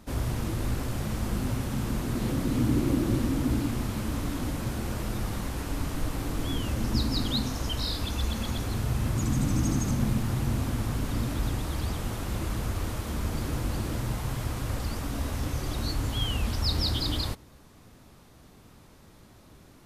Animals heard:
Fox Sparrow, Mountain Chickadee, Steller's Jay